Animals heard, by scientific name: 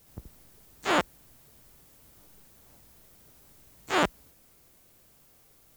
Poecilimon luschani